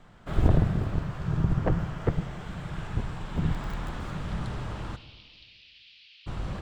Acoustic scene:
street